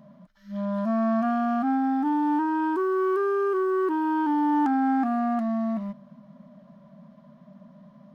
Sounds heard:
wind instrument and woodwind instrument, musical instrument, music